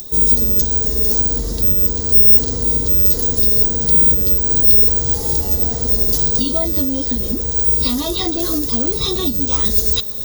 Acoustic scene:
bus